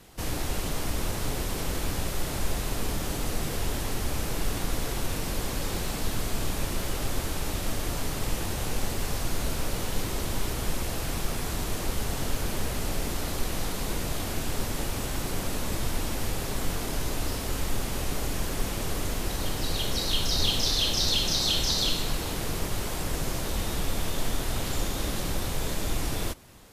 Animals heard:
Black-capped Chickadee, Ovenbird